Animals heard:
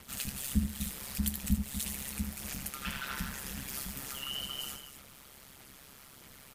Blue-naped Mousebird